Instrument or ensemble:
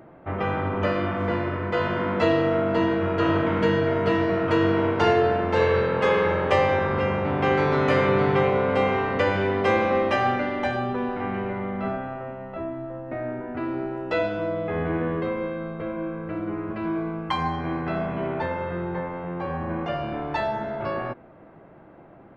solo piano